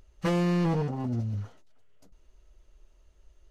Tenor fall f2
The format is ready to use in sampletank but obviously can be imported to other samplers. The collection includes multiple articulations for a realistic performance.
woodwind, jazz, vst, saxophone, tenor-sax, sax, sampled-instruments